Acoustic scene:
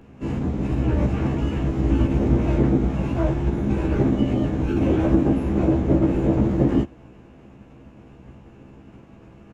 subway